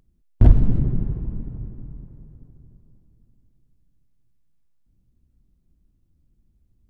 explosion bomb
Explosion create with grown noise and closing door + some effects ofc :)
battle, bomb, explode, explosion, explosive, war